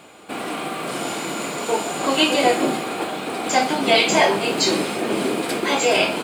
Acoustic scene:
subway